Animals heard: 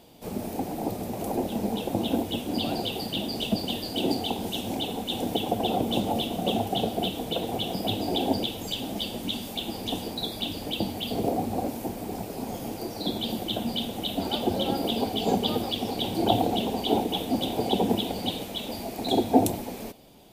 Gray Apalis